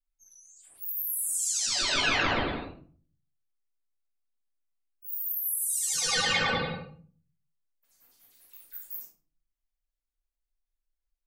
I’m not sure what to call this certain sound but in a nut shell, this sound before the beep is the original sound that I created and the ones after the beep are remixes from filter, spectrum buffs and other effects. Created using Gold-Wave
sifi, machine, robotic, space, ascending, android, retro, teleport, descending